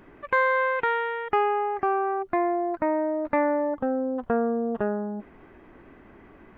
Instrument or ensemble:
electric guitar